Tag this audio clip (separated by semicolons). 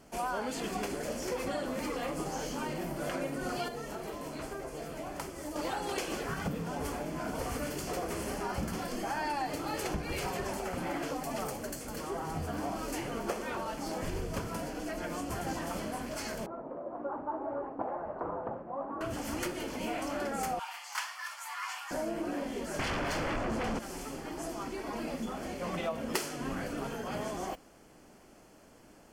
lockers; school; crowd; high; int; hallway